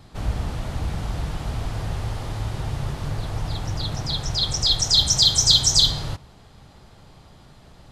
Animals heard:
Ovenbird